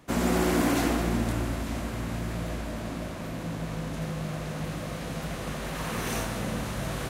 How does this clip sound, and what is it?
USJ Architecture Field Recording - Group 3 (2016)
Field Recording for the “Design for the Luminous and Sonic Environment” class at the University of Saint Joseph - Macao SAR, China.
The Students conducting the recording session were: Victory Igbinobaro and Andrew Jong
Field-Recording, Macau, Soundscape, University-of-Saint-Joseph